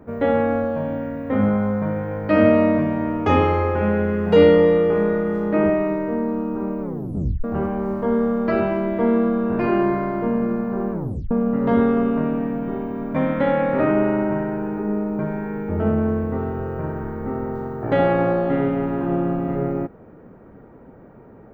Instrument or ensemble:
solo piano